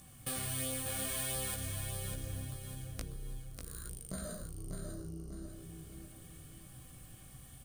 Alien Alarm: 110 BPM C2 note, strange sounding alarm. Absynth 5 sampled into Ableton, compression using PSP Compressor2 and PSP Warmer. Random presets, and very little other effects used, mostly so this sample can be re-sampled. Crazy sounds.
processed, glitch, 110, hardcore, rave, noise, electronic, dark, synth, sound, bounce, bpm, resonance, trance, acid, sci-fi, effect, dance, electro, pad, techno, glitch-hop, club, synthesizer, porn-core, atmospheric, house